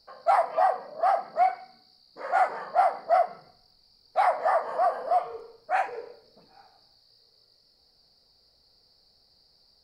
Atmosphere with crickets and dogs at night (rural land)
Atmosphere with crickets and dogs at night. Rural land, without any machine sounds. Mono sound, registered with microphone Sennheiser ME66 on boompole and recorder Tascam HD-P2. Brazil, october, 2013.
ambiance, ambience, ambient, atmos, atmosphere, background, brazil, cinema, cricket, dog, field, film, land, mono, night, recording, rural